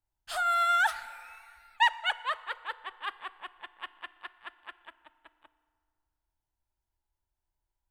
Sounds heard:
laughter, human voice